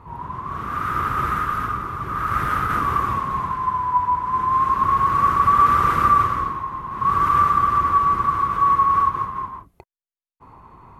Wind Arctic Storm Breeze-015
Winter is coming and so i created some cold winterbreeze sounds. It's getting cold in here!
Arctic, Breeze, Storm, Wind, Cold, Windy